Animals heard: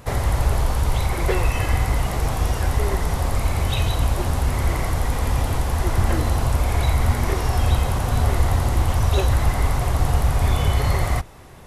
American Robin